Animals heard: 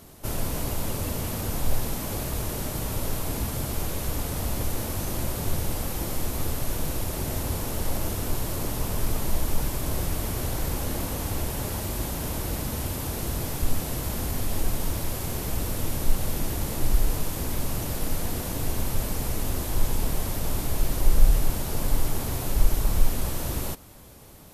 unidentified bird